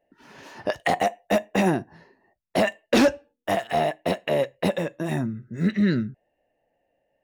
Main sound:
throat clearing